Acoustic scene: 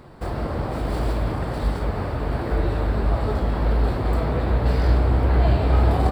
subway station